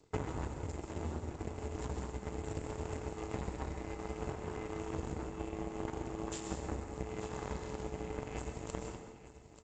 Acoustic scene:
subway